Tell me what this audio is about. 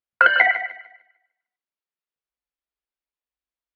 Retro Game Sounds SFX 45
Shoot, Sounds, effect, fx, gameaudio, gamesound, pickup, sfx, shooting, sound, sounddesign, soundeffect